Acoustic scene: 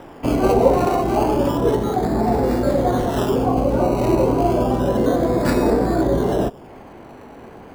cafe